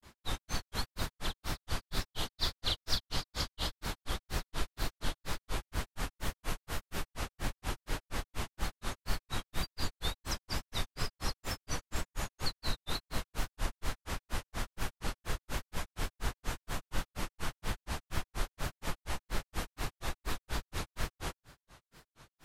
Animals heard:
Ovenbird, Winter Wren